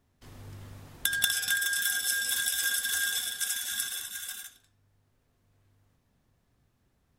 Coffee bean pour onto pan 1 (1)
Beans falling from 30cm height into metal containers
kitchen, bean, coffee, rain, patter, pan, falling, pea, shop, machine